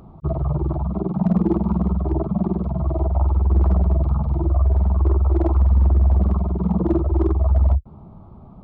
Water / Industrial
Underwater industrial sounds created with Toxic Biohazard in FL Studio 11 and mixed with parametric eq, multiband compression, and a vocoder. Sample is unmastered. Screenshot of setup available.
atmosphere, atmospheric, bubbly, fluid, hazardous, industrial, industry, liquidy, machine, machinery, sonic, sound, system, toxic, water